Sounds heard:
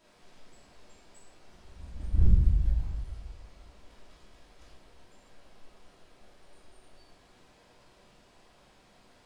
wind, bird, wild animals, animal